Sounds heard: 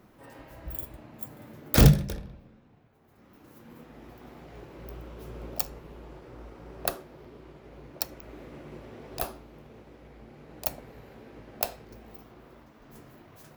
door open close, keychain, light switch